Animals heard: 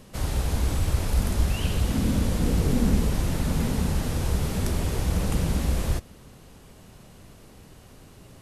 Great Crested Flycatcher